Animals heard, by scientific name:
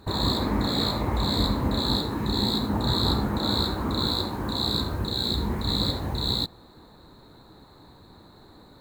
Eumodicogryllus bordigalensis